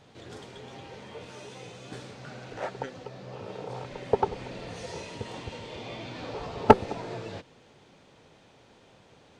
TRATADA190127 0783 ambiencia campo
Stadium Field Recording